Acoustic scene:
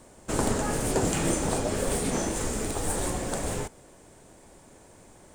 crowded indoor